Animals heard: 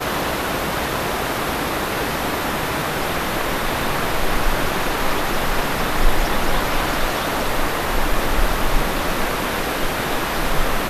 American Pipit